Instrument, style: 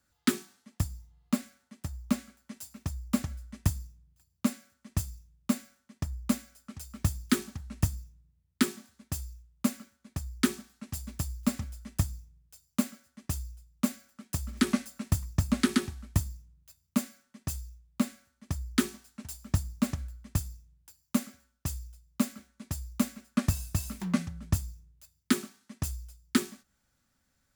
drum kit, funk